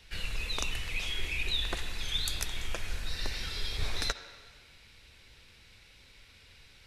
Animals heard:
Iiwi, Japanese Bush Warbler